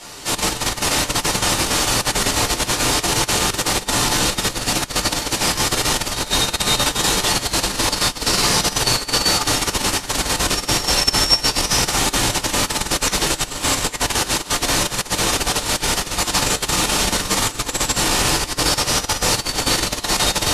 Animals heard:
Black-throated Green Warbler, Golden-crowned Kinglet, Winter Wren